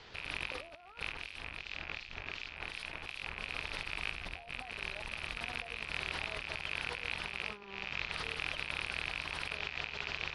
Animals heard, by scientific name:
Tettigonia viridissima